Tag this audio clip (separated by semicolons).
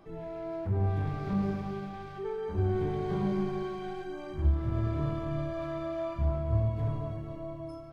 calming; loop; orchestra; relaxing; string; violin; woodwind